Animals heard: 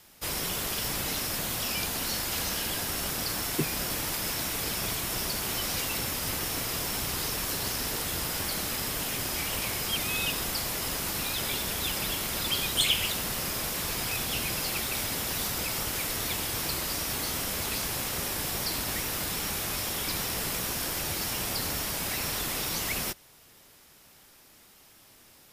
Common Bulbul